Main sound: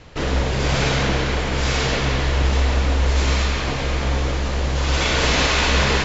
fan